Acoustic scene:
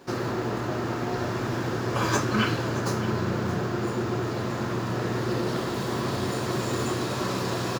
bus